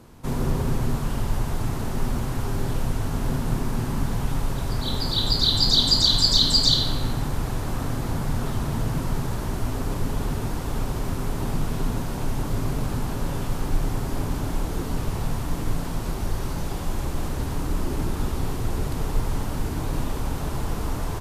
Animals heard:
Ovenbird